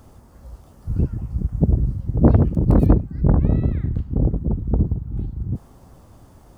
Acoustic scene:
park